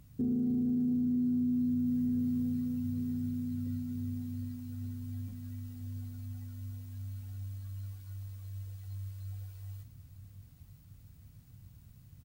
B7th thin strs
Standard open B 7th chord but the only strings played are the E (1st), B (2nd), and G (3rd). Up strum. If any of these samples have any errors or faults, please tell me.
7th, acoustic, chords, clean, guitar, nylon-guitar, open-chords